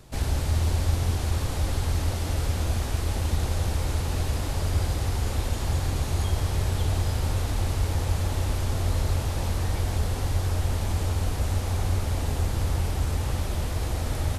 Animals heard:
Song Sparrow